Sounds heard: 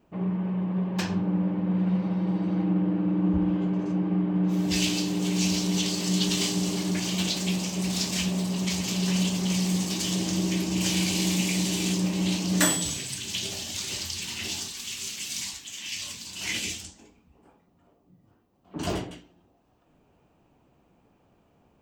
microwave, running water